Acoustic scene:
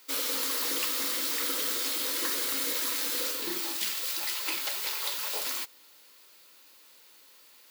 restroom